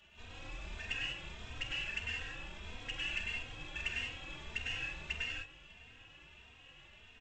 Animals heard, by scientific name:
Leptodactylus podicipinus